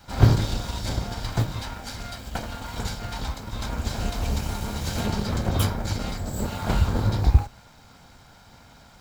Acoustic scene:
elevator